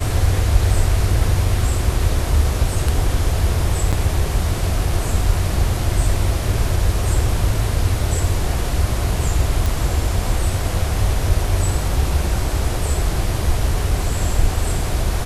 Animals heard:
unidentified bird